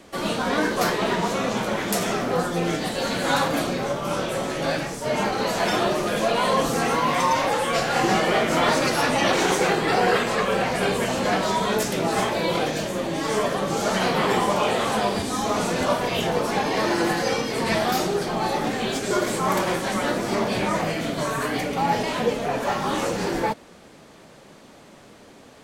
crowd int medium active bar club NYC
active, bar, city, club, crowd, int, medium, new, NYC, york